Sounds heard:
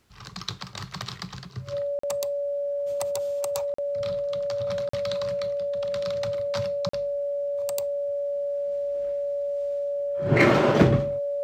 keyboard typing, wardrobe drawer open close